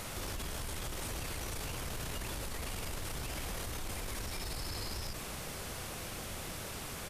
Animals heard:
Orange-crowned Warbler